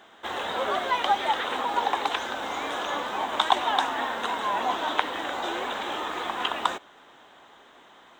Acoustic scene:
park